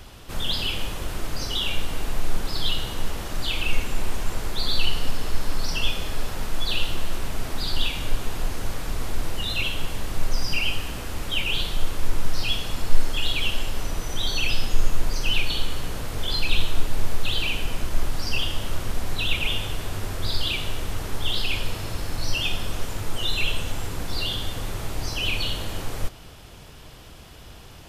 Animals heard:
Black-throated Green Warbler, Blackburnian Warbler, Pine Warbler, Red-eyed Vireo